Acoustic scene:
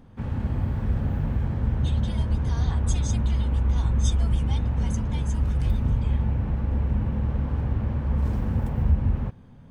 car